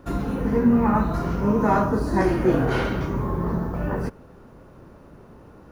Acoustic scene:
restaurant